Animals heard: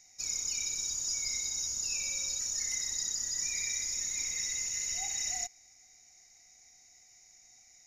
Goeldi's Antbird, Gray-fronted Dove, Hauxwell's Thrush, Plumbeous Antbird, Plumbeous Pigeon, Rufous-fronted Antthrush, Thrush-like Wren